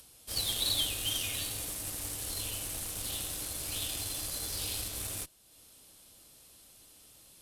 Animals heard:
Red-eyed Vireo, Veery